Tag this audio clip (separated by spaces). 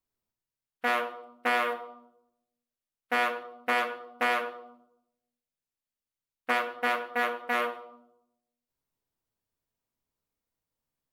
Bulb Horn Old Rubber Squeeze